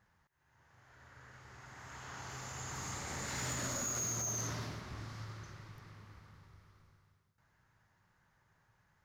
Car Pass Whistling - CherryGardens
Car passes on a country road, right to left making a whistling sound. I stopped on the side of the road to have a break and took the opportunity to grab some binaural field-recordings.
automobile, car-pass, country-road, field-recording